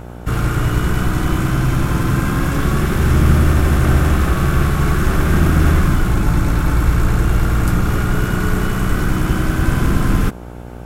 Neoplan N4020 recorded using Zoom H4N
Bus, H4N